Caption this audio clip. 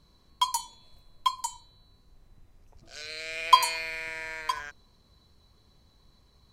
Sound of a cow with bell made with a cow sound toy and agogo bells.